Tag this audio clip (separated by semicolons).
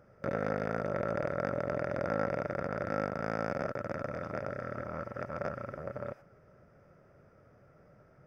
Evil; Ghost